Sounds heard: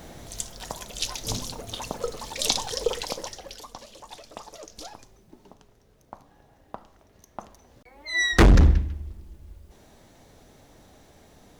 walk and footsteps, slam, door, domestic sounds and home sounds